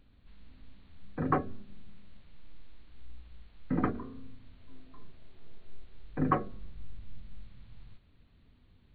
Tabletop clock ticking at various speds, slowed down
A bog standard, small, plastic tabletop Prim clock, made in Czechoslovakia in the '70s or '80s maybe.
- original
- quarter (24 kHz)
- eighth (12 kHz)
- tenth (9600 Hz)
clock, slowed